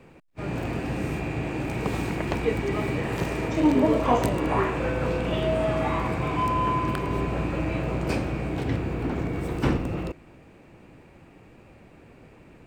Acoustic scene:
subway